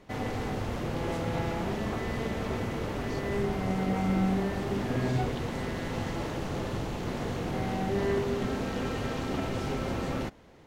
Recorded on evening 23 th October 2008 from 4 th floor balcony in hotel Rixos Premium Belek Turkey withZoom H 2 recorder .